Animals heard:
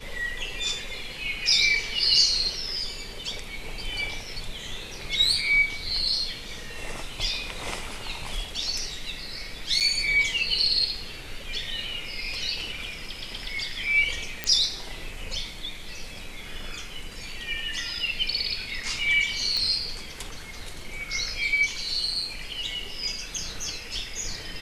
Apapane, Hawaii Akepa, Hawaii Creeper, Iiwi, Warbling White-eye